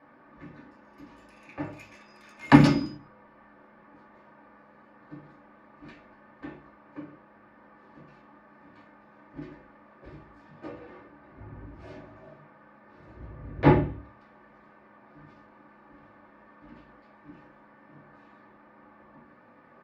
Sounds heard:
footsteps, keychain, wardrobe drawer open close